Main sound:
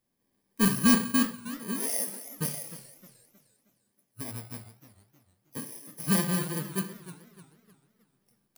laughter